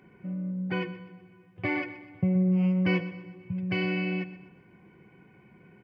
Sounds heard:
electric guitar, guitar, plucked string instrument, musical instrument, music